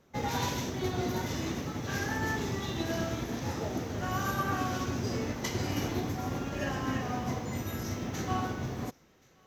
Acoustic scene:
crowded indoor